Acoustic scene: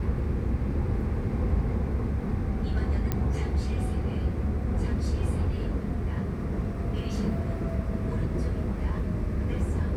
subway